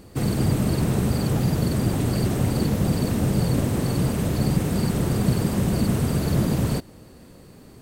This is a field recording of a weedy area next to an irrigation ditch, west of Scottsbluff, Nebraska, during the total solar eclipse of August 21, 2017. It is divided into 5 snippets recorded before, during, and after totality. There isn't much difference, or what difference is there is more explained by variations in individual noise-makers (birds flitted about the area, sometimes being close enough to be audible, other times not, etc.).
Segment 1 (41 sec) starts about 55 minutes before totality. This is at about 10:50 AM.
Segment 2 (76 sec) starts about 9 minutes before totality; getting fairly dark.
Segment 3 (80 sec) starts just before the onset of totality and continues into it -- around 11:45 or so, totally dark (or at least, as dark as it gets during a total solar eclipse). You can hear some people's exclaimations in the background -- they were actually very far away.